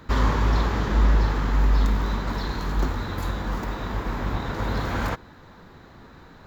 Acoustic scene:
street